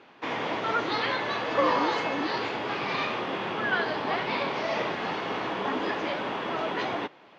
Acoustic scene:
residential area